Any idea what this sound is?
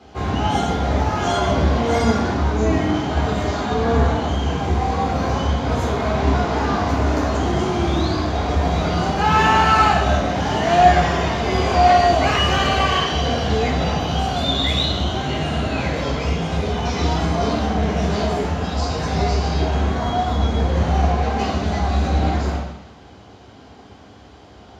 people football argentina
People shouting in the streets of Buenos Aires 2014 on 2014 Mundial Football
Digital Micro Zoom H2